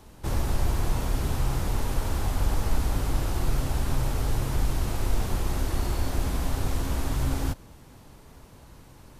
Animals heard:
Black-throated Green Warbler